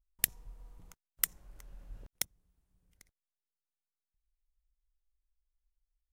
Lighter Click
A Lighter Klicking, Recorded on a Zoom H2 Mildly Compressed and EQed.